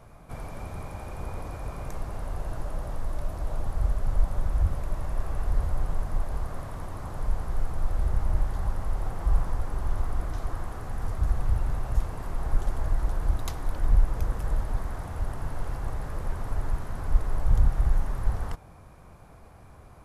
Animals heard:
unidentified bird